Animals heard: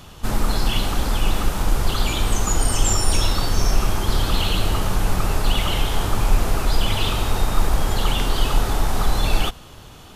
Black-capped Chickadee, Black-throated Green Warbler, Blackburnian Warbler, Eastern Wood pewee, Ovenbird, Red-eyed Vireo